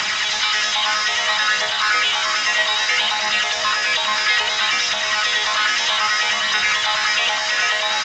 Banjo ish
a banjo like sound with some delay added